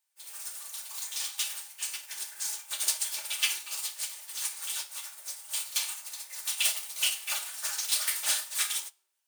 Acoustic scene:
restroom